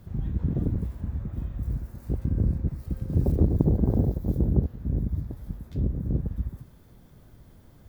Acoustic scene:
residential area